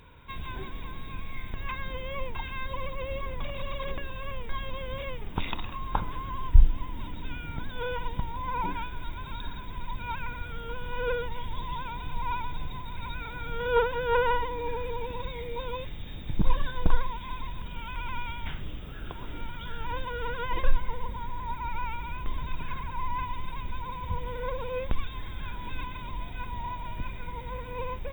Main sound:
mosquito